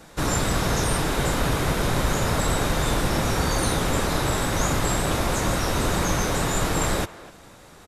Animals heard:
Steely-vented Hummingbird